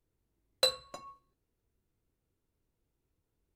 handling glass on cement
cement, glass